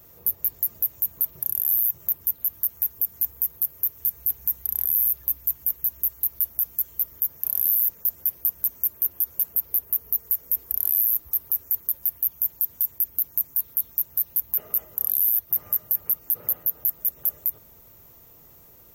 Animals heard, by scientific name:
Kikihia muta